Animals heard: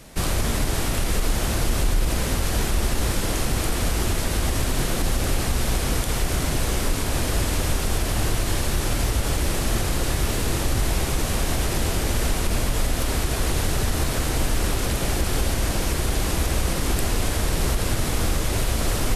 Eastern Wood-Pewee